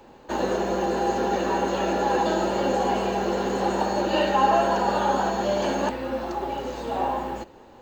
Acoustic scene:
cafe